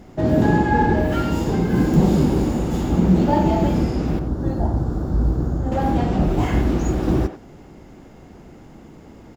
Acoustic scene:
subway